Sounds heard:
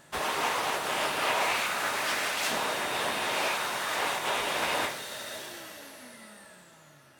domestic sounds and home sounds